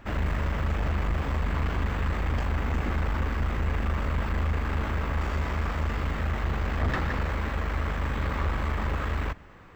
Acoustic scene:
residential area